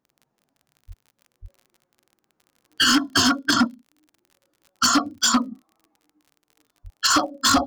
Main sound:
cough